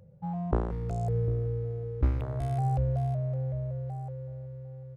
Sine Melody #2
Simple melody made with VSTi. cheers :)
80bpm, delay, sinewave, soft, synth, synthesizer